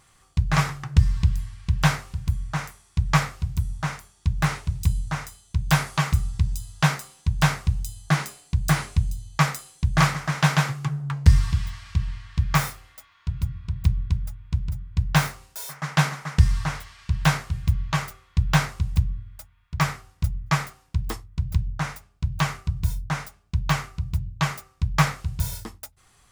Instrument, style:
drum kit, rock